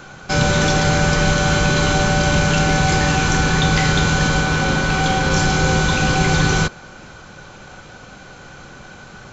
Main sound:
pump